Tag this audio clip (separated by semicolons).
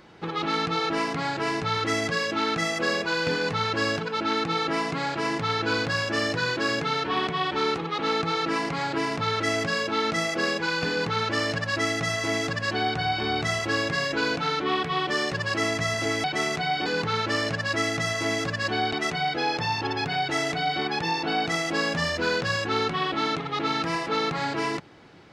Accordina; Accordion-VST; Concertina; Pianica; Piano-Accordion